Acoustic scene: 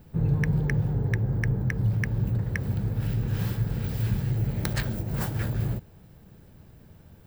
car